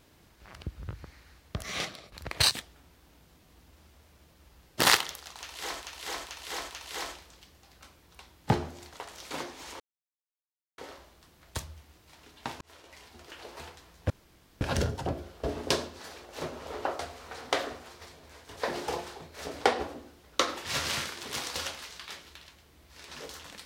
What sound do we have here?
Recording of grabbing assorted products from the cash-register.